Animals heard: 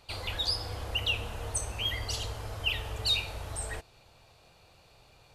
Gray Catbird